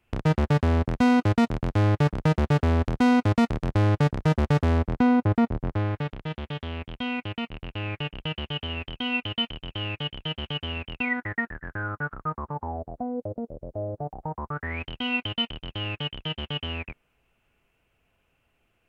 tb-03 120bpm random04
Sampled from my Roland tb-03. Created by using the randomize function. No distortion added.